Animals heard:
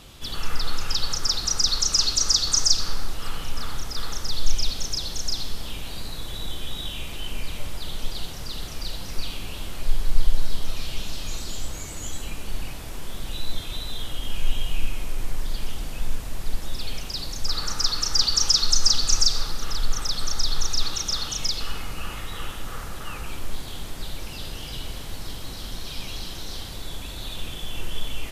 Black-and-white Warbler, Ovenbird, Red-eyed Vireo, Veery, Wood Thrush, Yellow-bellied Sapsucker